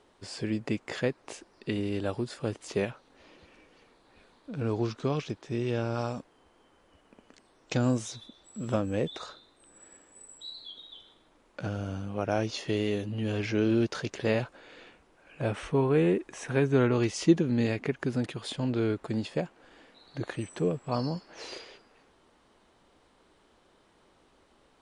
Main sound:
bird chirp